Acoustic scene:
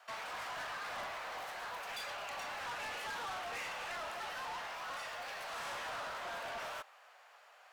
crowded indoor